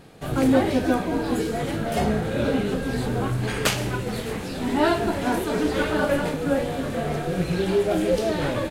moulay idriss people2
People talking in Moulay Idriss, Morocco
voice, kids, field-recording, morocco, people